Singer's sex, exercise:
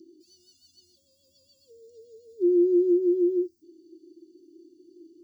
female, arpeggios